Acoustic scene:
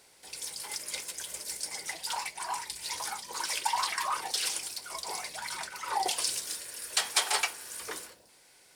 kitchen